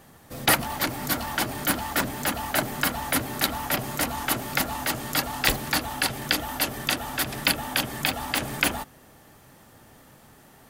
printer in action